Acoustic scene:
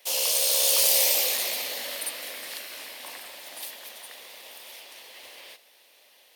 residential area